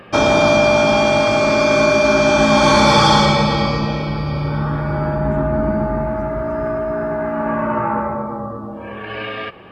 cymbals processed samples remix